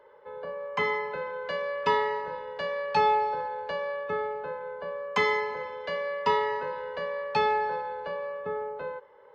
Simple various piano music
A bit of sad various piano music, can be used for all kind of projects.
Created by using a synthesizer and recorded with a Zoom H5. Edited with audacity.